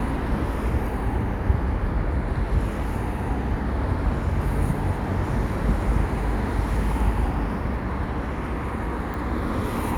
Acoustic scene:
street